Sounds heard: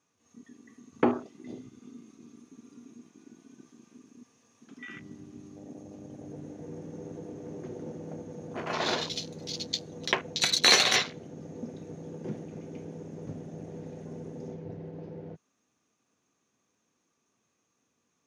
cutlery dishes, microwave, running water